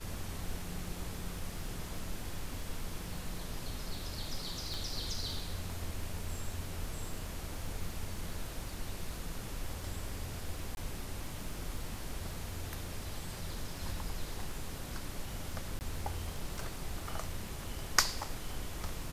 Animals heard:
American Robin, Ovenbird